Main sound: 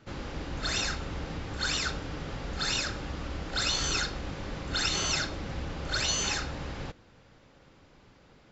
slide rail